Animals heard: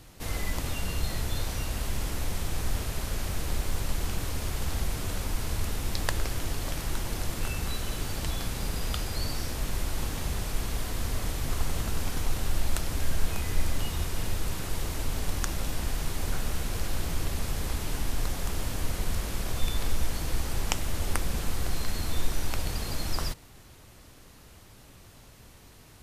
Black-throated Green Warbler, Hermit Thrush, Yellow-rumped Warbler